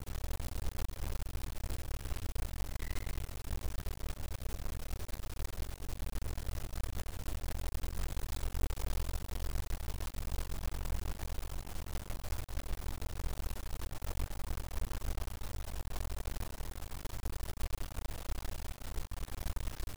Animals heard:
Blue Jay